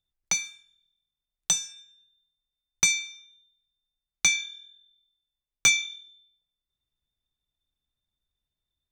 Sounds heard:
hammer, tools